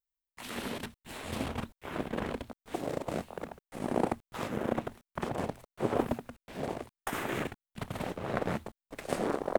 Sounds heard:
walk and footsteps